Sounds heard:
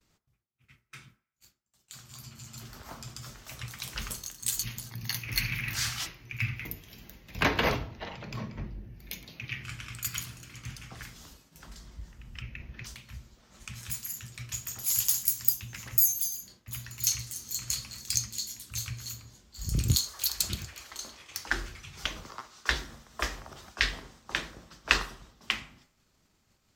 footsteps, keyboard typing, keychain, window open close